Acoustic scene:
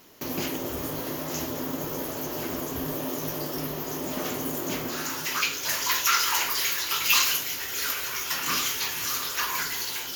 restroom